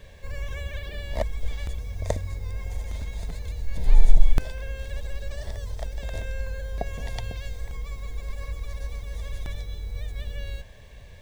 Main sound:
mosquito